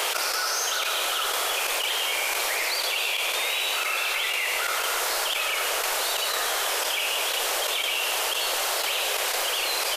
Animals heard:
Black-capped Chickadee, Black-throated Blue Warbler, Eastern Wood pewee, Red-eyed Vireo, Rose-breasted Grosbeak